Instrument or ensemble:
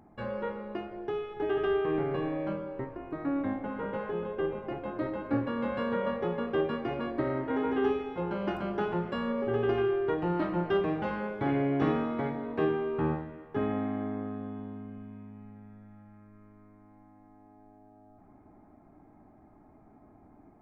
solo piano